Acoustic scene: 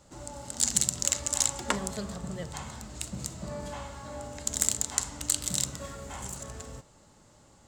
restaurant